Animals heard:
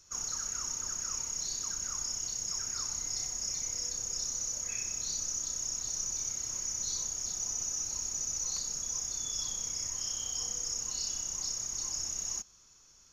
Black-faced Antthrush, Black-spotted Bare-eye, Black-tailed Trogon, Gray-fronted Dove, Great Antshrike, Thrush-like Wren, unidentified bird